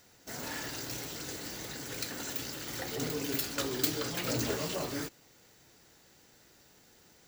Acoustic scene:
kitchen